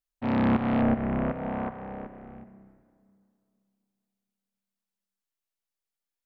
reverb bass 2
a dark and distorted reverb bass hit
bass, bassline, dark, distorted, echo, reverb, wave